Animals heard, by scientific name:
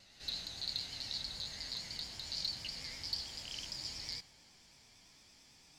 Boana bischoffi, Elachistocleis bicolor, Scinax perereca, Sphaenorhynchus surdus